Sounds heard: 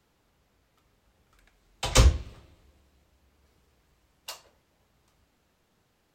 door open close, light switch